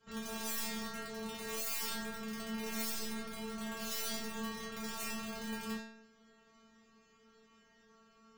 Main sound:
slide rail